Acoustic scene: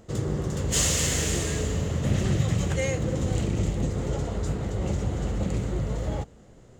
bus